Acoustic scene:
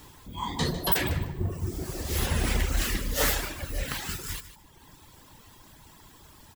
elevator